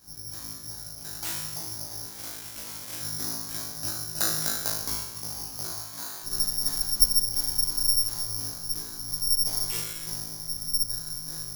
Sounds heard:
run